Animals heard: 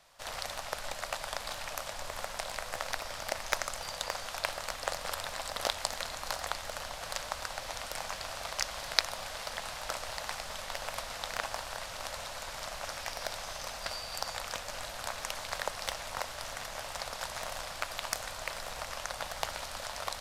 Black-throated Green Warbler